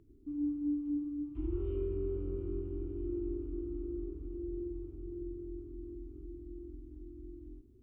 juskiddink Tuning a Roland Oetter acoustic guitar vocalling-rwrk
remix of "Tuning a Roland Oetter acoustic guitar" added by juskiddink (see remix link above)
slow down, filter, stereo tremolo, reverb